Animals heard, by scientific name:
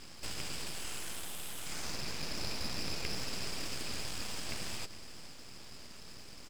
Magicicada tredecassini